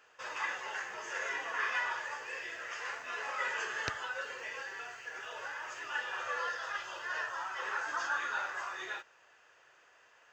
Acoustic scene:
crowded indoor